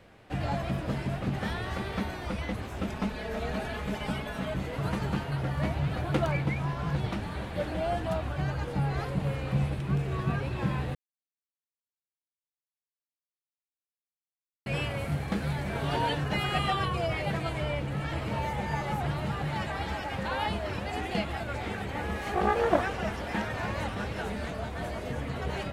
Marcha estudiantil 14 julio - 04 trutrucas y voces
trutrucas y voces varias
lejos de la marcha.
Santiago, Chile, 14 de Julio del 2011.
street, exterior, educacion, gente, nacional, marcha, people, chile, santiago, calle, strike, protesta, trutruca, protest, paro, crowd